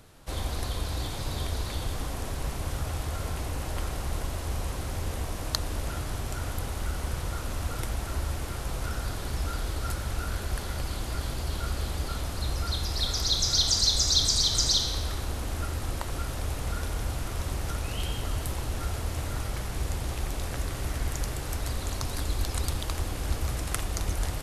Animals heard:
Common Yellowthroat, Great Crested Flycatcher, Ovenbird